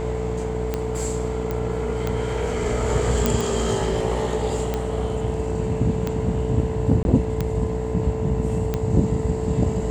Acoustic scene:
street